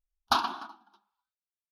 hit box 01
Sound effect for hitting a box with a sword, creating by bumping a plastic bin with the fist and some editing. This is one of two alternating sounds. This sound was recorded with a Sony PCM M-10 and edited for the Global Game Jam 2015.
computer-game, sfx, arcade, video-game, game, effect, box, action, hit